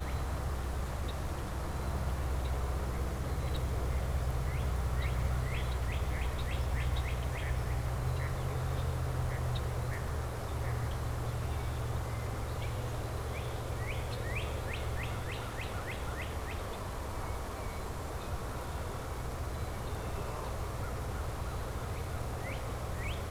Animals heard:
American Crow, Mallard, Northern Cardinal, Red-winged Blackbird